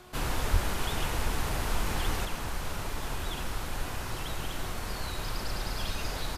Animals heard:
Black-throated Blue Warbler, Ovenbird, Red-eyed Vireo